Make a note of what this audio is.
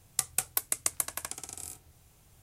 basically, this is the recording of a little stone falling on the floor,faster or slower, depending on the recording.
rock, stone